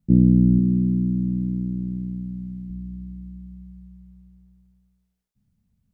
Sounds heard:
bass guitar, guitar, plucked string instrument, musical instrument, music